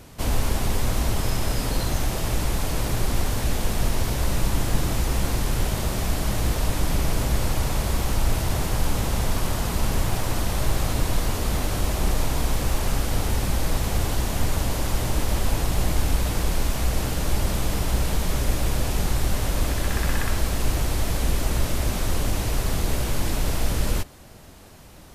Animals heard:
Black-throated Green Warbler, Downy Woodpecker